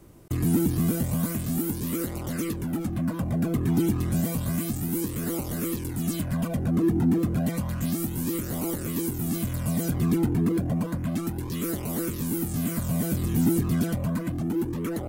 The bass for one of my other files. Raw, with no reverb.
arp, trance, bass